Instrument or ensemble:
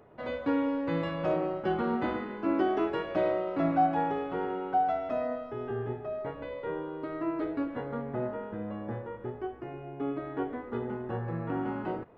solo piano